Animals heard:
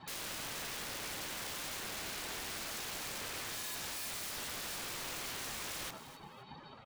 Hermit Thrush, Ovenbird, Red-eyed Vireo